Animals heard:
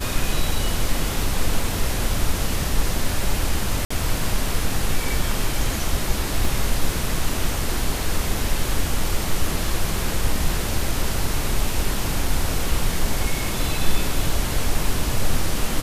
Black-capped Chickadee, Hermit Thrush